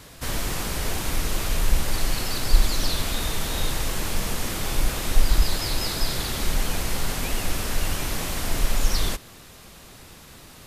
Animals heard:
American Robin, Mountain Chickadee, Yellow-rumped Warbler